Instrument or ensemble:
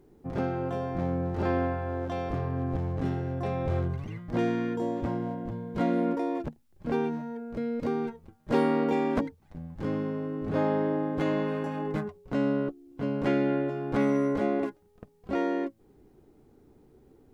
acoustic guitar